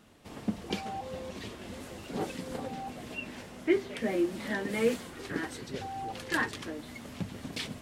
London Underground- one-stop journey and station ambience
Travelling on the London Underground between Green Park and Westminster stations. There is also a little bit of station ambience too. Train arrives and leaves station, doors open and close, 'stand clear' announcement, and a two-way radio of a police officer beeping and transmitting messages. Recorded 17th Feb 2015 with 4th-gen iPod touch. Edited with Audacity.
ambiance, ambience, announcement, arrive, beep, beeps, close, depart, doors, field-recording, green-park, jubilee-line, london, london-underground, metro, open, people, police, station, subway, talk, train, tube, tube-station, tube-train, two-way-radio, underground, voice, walkie-talkie, westminster